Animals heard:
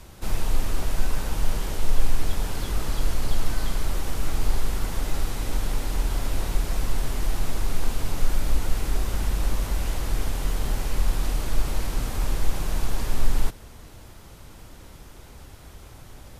American Crow, Ovenbird